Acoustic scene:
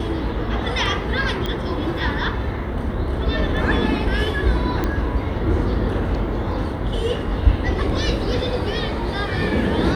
residential area